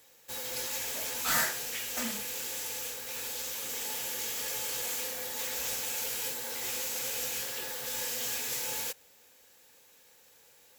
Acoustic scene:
restroom